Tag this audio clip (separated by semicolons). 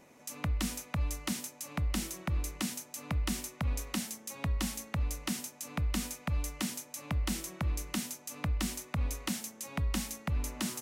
music; Video-game